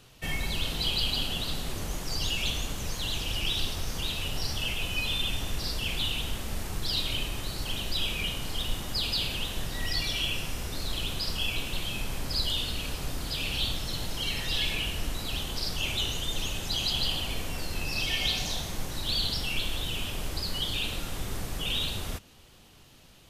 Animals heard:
Black-and-white Warbler, Black-throated Blue Warbler, Chestnut-sided Warbler, Red-eyed Vireo, Wood Thrush